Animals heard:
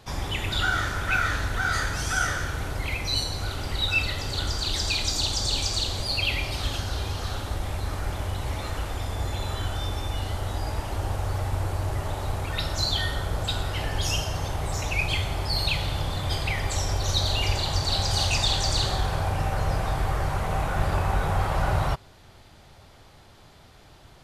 American Crow, Black-capped Chickadee, Common Yellowthroat, Gray Catbird, Ovenbird, Song Sparrow